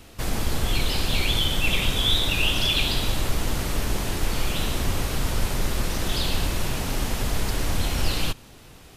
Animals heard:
Blue-headed Vireo, Scarlet Tanager